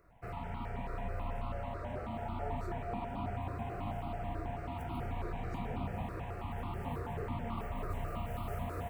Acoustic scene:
subway